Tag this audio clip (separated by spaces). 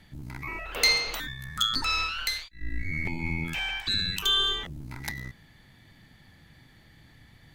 carillon editing manipolate noise reverse sound sperimental strange sweet